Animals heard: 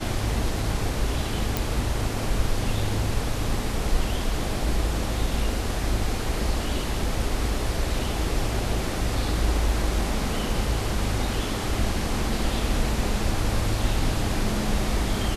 Red-eyed Vireo